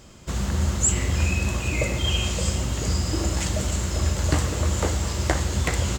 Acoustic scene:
park